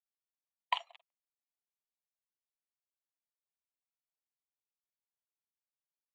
Breaking Glass 06
break, breaking, glass, shards, shatter, smash